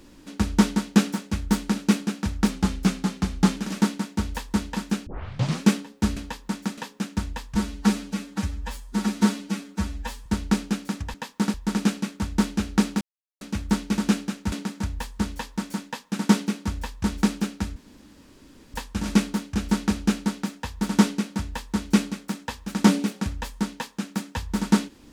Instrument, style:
drum kit, latin